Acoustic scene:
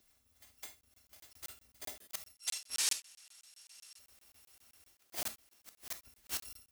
kitchen